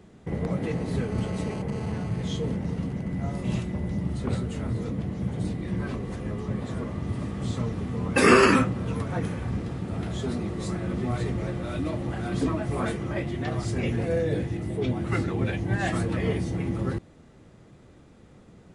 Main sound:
cough